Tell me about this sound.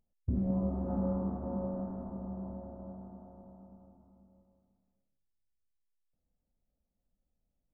Magyar gong
Based on my basic BOSS gong. Cloned and EQed in many parallel channels with small alterations (regional deletions and changes in volume).
The file is phased by doubling a 12 ms region at the middle of the attack only of the left channel; that way the right channel has more punch with a briefer attack.
Here is the original soundfile which has higher frequencies, especially a little bit after the attack.
anti-Buddhism, anti-Shinto, atheism, crash, drum, filmscore, foley, gamescore, gong, gong-sound, gowlermusic, hit, Hungarian, Hungary, impact, impersonhood, industrial, Leonard-Susskind, magyar, metal, metallic, percussion, percussive, single-impact, synth